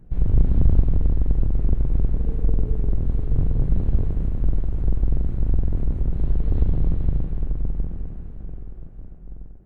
horror windy ambiance
2 windy ambiance recorded by Blue Spark and Steinberg UR22 + white noise and 3 plugin
bogey, atmos, cinematic, amb, atmo, fx, ambiance, terrifying, creepy, movie-fx, wind, ambient, background-sound, Gothic, haunted, soundscape, general-noise, terror, atmosphere, windy, background, movie, atmospheric, weird, horror, ambience, white-noise